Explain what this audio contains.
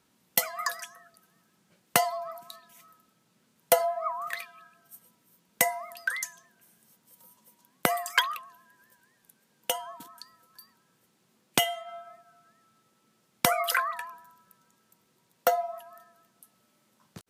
Strange noise from metal water bottle with a little bit of water at the bottom.